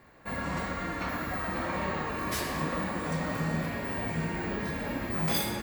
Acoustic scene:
cafe